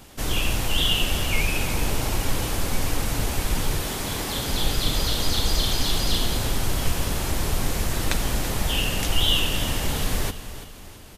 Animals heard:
Ovenbird, Scarlet Tanager